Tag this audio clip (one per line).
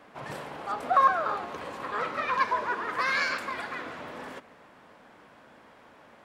childs
playground